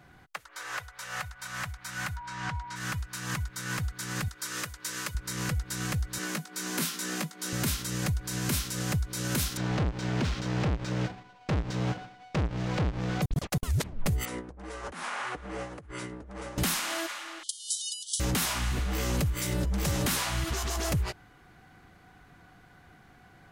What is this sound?
Dubstep Loop 6
bass-music, dubstep, fruity-loops, hats, bass